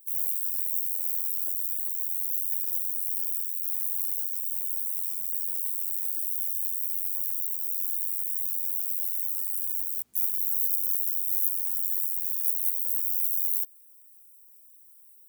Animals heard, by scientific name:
Roeseliana roeselii